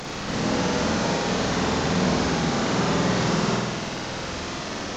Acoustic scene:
subway station